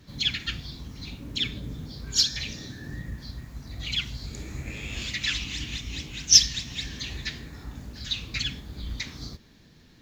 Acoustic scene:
park